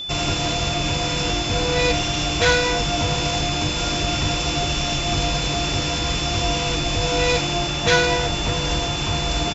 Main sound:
slide rail